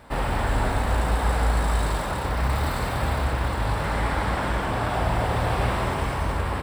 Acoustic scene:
street